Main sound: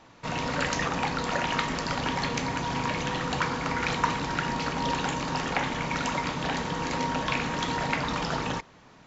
pump